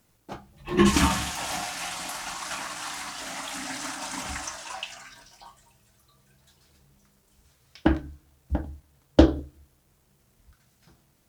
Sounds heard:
footsteps, toilet flushing